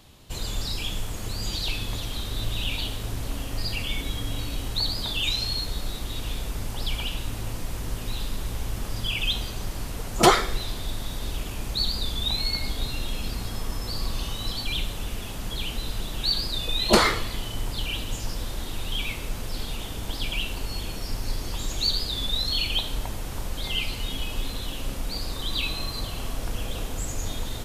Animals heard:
Black-and-white Warbler, Black-capped Chickadee, Eastern Wood pewee, Hermit Thrush, Red-eyed Vireo